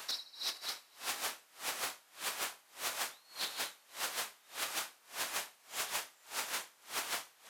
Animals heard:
Eastern Wood pewee, Pine Warbler